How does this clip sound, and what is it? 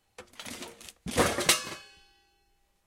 Moving objects and crash
chaotic, clatter, crash, objects